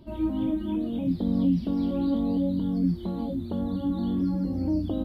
Light Pad 2
2/15 in the light pads collection. This pad features a deep, resonant frequency behind a slow trance-esque melody and a recording of birds.
bass, heavenly, light-pad, nature, pad, resonant